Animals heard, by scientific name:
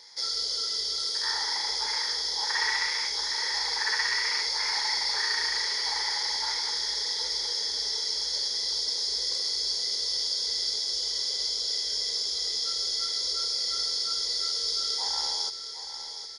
Boana albopunctata